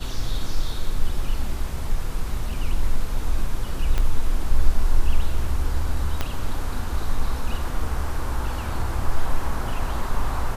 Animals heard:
Ovenbird, Red-eyed Vireo